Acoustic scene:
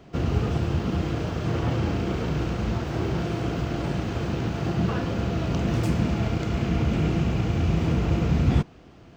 subway